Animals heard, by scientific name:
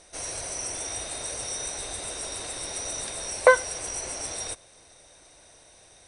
Boana faber